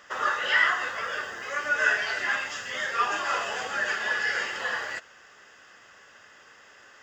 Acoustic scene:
crowded indoor